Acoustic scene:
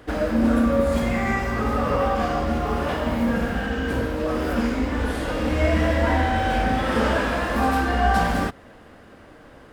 cafe